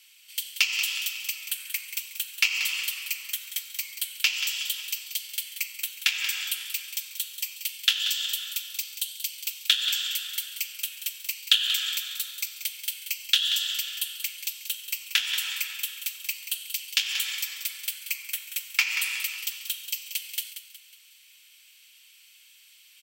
DM 66 DRUMS ONEDROP PROCESSED
DuB HiM Jungle onedrop rasta Rasta reggae Reggae roots Roots
DuB, HiM, Jungle, onedrop, rasta, reggae, roots